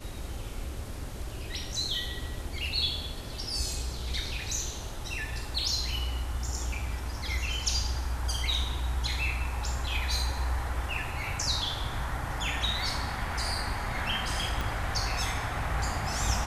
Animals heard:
Gray Catbird, Ovenbird